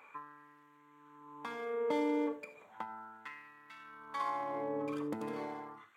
off timing abstract strum
Yamaha acoustic through USB microphone to laptop. An odd timed phrase.
chord, phrase, guitar